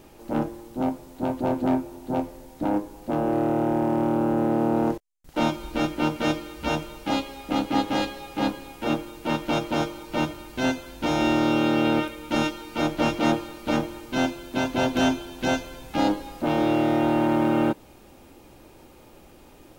This was just a little test sound, recorded with a the t-bone from my keyboard.
It shall sound like:
The King appears!
Recorded with a the t-bone SC440 USB.
Editet with Audiacity.